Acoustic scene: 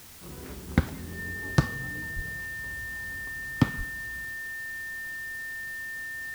residential area